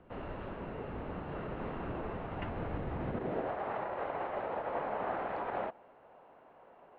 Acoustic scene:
street